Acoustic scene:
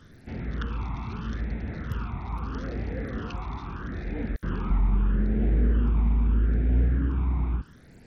bus